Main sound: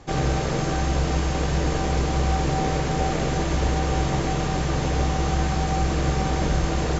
fan